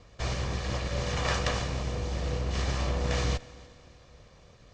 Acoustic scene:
elevator